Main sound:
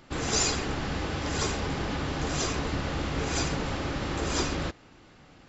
slide rail